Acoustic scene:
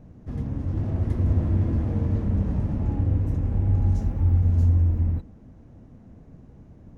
bus